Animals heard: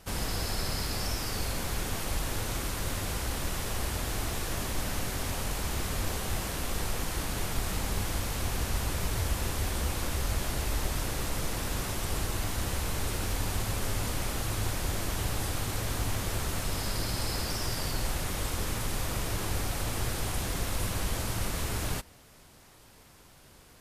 Orange-crowned Warbler